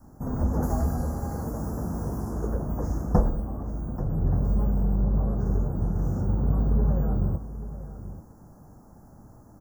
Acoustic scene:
bus